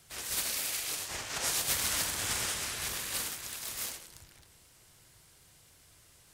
Me waving around a plastic bag.
bag, plastic, plastic-bag